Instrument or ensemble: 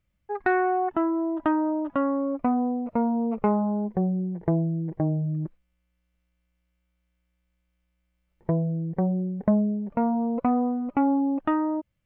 electric guitar